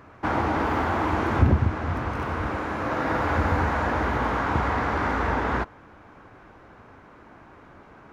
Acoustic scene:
street